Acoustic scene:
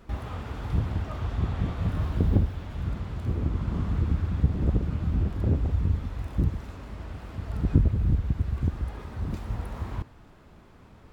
residential area